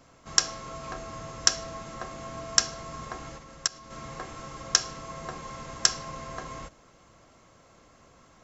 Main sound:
valve